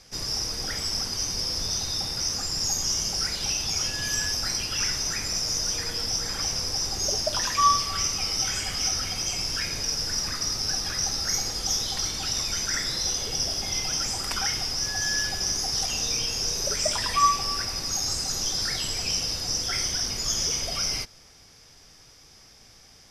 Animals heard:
Black-billed Thrush, Buff-throated Saltator, Chestnut-winged Foliage-gleaner, Piratic Flycatcher, Russet-backed Oropendola, White-winged Becard